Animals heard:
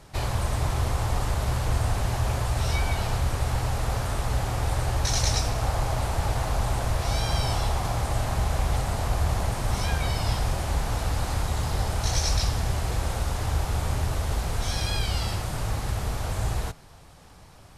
Gray Catbird